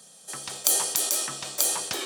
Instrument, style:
drum kit, jazz